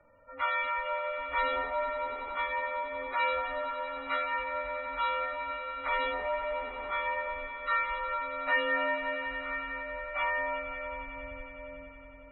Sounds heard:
church bell, bell